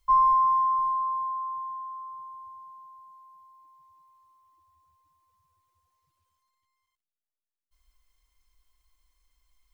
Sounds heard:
keyboard (musical), musical instrument, music